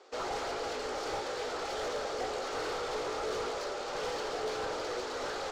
culvert thru manhole cover
Monophonic recording of a storm sewer, heard through a small hole in a manhole cover on the street. Some minor EQ and editing.